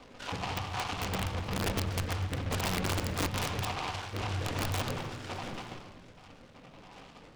KELSOT12 longer slide hydrophone deeper
Booming sound created via an avalanche on Kelso Dunes recorded on hydrophone buried in dune.
california, mojave-desert, musical, sand